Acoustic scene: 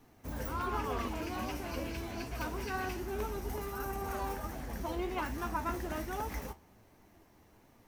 park